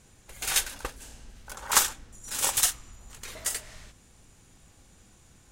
Moving around small 2" x 2" square pieces of brass sheeting in a cardboard box at the Box Shop art studio in San Francisco.
aip09, box-shop, brass, rustling, san-francisco, stanford-university